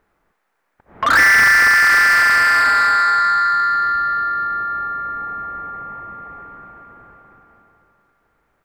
Xylophon - Glissando hoch
Upwards glissando played on a small xylophone